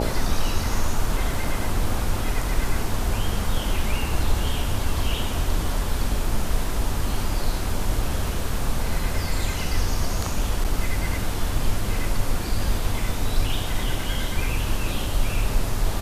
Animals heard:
American Robin, Black-throated Blue Warbler, Eastern Wood pewee, Red-eyed Vireo, White-breasted Nuthatch